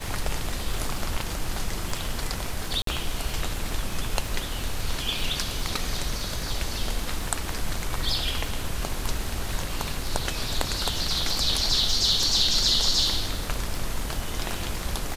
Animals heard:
Ovenbird, Red-eyed Vireo, Wood Thrush